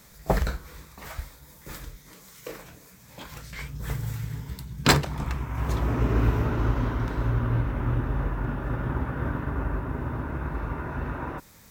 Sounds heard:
footsteps, window open close